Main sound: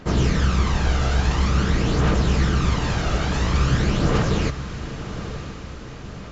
fan